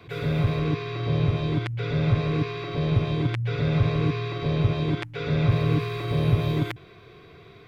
A repeating loop with a nice click in it. Originally some music I made that didn't make it so to speak. Loops seamlessly.